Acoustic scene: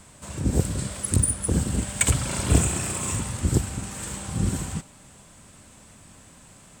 residential area